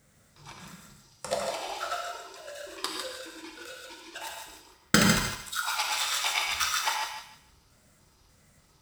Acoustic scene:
restroom